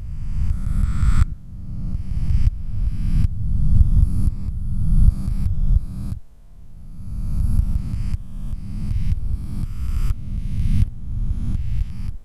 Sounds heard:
typing, domestic sounds and home sounds